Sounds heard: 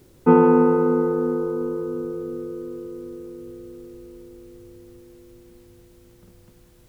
acoustic guitar, strum, guitar, plucked string instrument, musical instrument, music